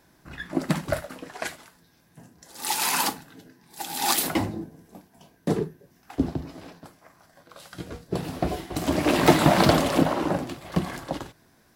Washing up, rinsing, draining.